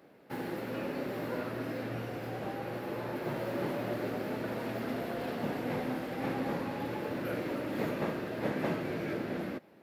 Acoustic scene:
subway station